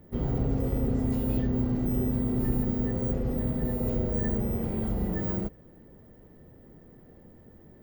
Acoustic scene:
bus